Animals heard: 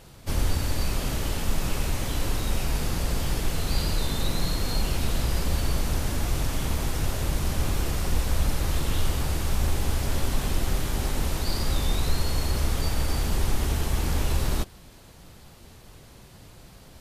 Black-throated Green Warbler, Eastern Wood pewee, Winter Wren